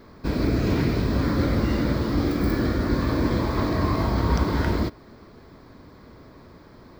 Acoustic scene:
residential area